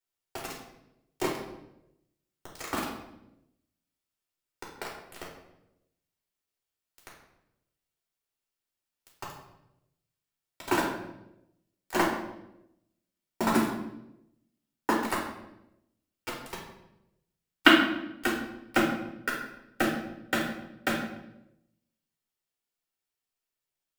A variety of green bean sounds, recorded on a Sennheisser MKH60 microphone.